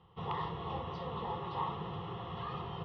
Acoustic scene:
subway